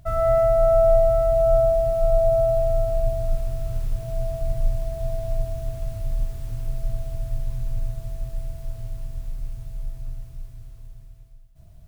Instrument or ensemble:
grand piano